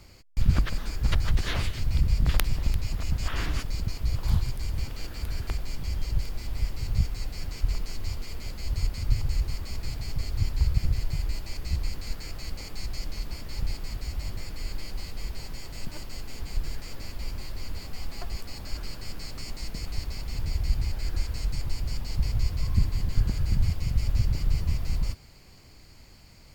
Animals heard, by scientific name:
Cicada orni